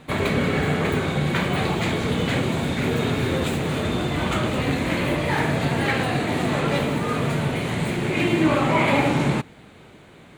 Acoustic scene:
subway station